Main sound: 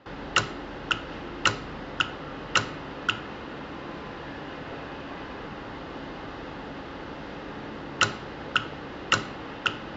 valve